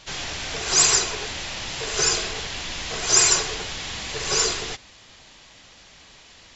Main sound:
slide rail